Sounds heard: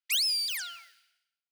animal